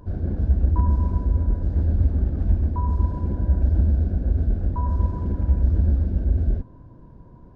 water>submarine
water: submarine : i staked different natural water noises(9 to be exact) at different pitch with various effects to obtain the envelope of this sound fx (one of this sound you can heard make me think about the water against the metal of the submarine),after, i took an fx witch look like a sonar from a plug-in synth witch i passed in a delay to give it deepness. then i added an natural airplane engine noise that i slowed down and filtered to delete the wind noise for feigned the submarine engine.
it was all mixed and processed in ableton live with a little finalisation with peak and a limiter.